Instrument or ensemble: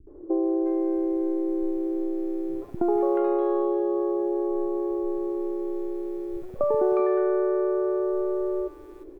electric guitar